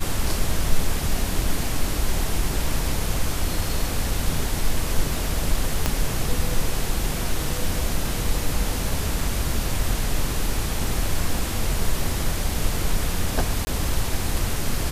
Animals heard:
Black-throated Green Warbler